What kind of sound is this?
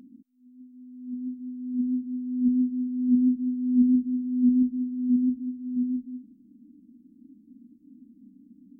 BONNEAU Alix 2016 2017 strange anxious synthetic sound
synthetic sound with wah wah effect
anxious, background-sound, drama, suspense, terrifying